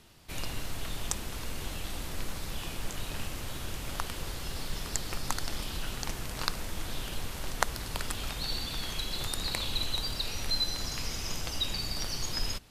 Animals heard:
Eastern Wood pewee, Ovenbird, Red-eyed Vireo, Winter Wren